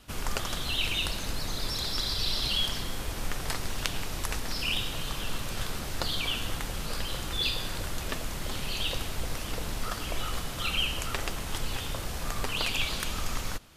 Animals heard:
American Crow, Mourning Warbler, Red-eyed Vireo